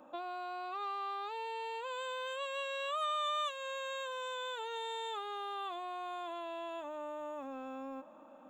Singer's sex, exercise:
female, scales